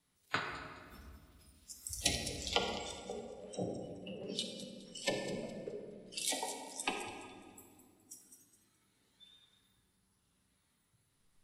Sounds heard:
footsteps, keychain